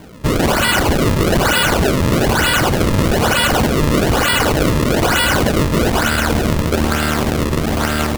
Train Still On Synthetics Long Ride
crackle, ether, fx, noise, screech, soma, train